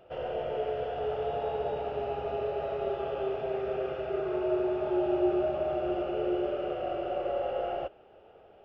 hawnted halo
took two samples from circuit bent devices created by friend mark murray and convoluted them together in sound forge...
atmospheric, banshee, brain-slugs, eerie, ghost, horror, processed, space